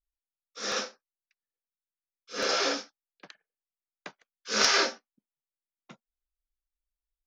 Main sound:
sniff